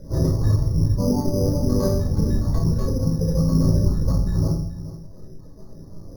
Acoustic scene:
car